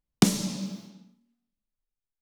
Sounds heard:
snare drum, drum, percussion, musical instrument, music